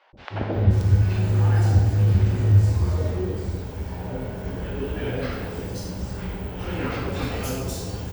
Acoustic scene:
cafe